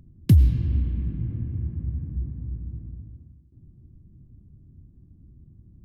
Awesome Kick Drum
Here is a boss kick drum beat which I edited together for some video titles I was working on.